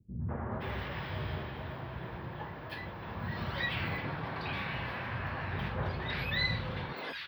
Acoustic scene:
bus